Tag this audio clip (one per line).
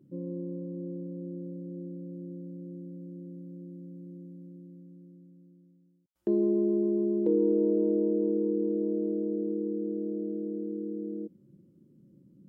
keyboard
piano
rhodes
tine